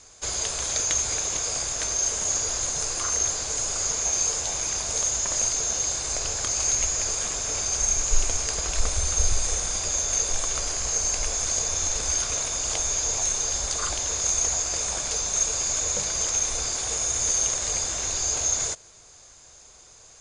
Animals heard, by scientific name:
Phyllomedusa distincta